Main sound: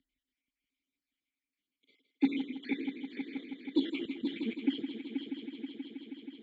cough